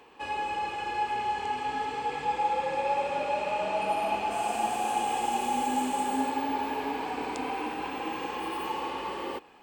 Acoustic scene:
subway station